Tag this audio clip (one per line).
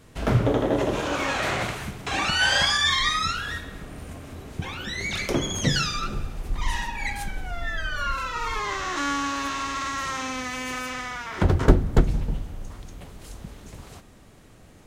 cathedral
church
door
gate